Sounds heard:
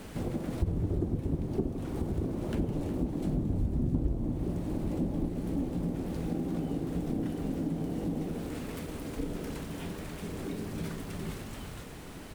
thunder, thunderstorm